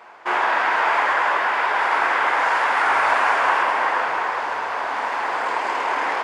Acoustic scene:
street